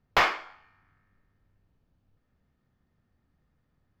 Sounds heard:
clapping, hands